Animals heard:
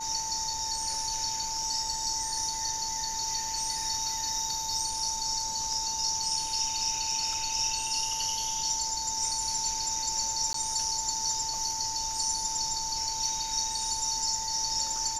Black-faced Antthrush, Buff-breasted Wren, Goeldi's Antbird, Gray-fronted Dove, Paradise Tanager, Striped Woodcreeper